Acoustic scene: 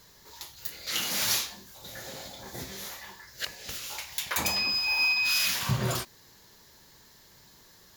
restroom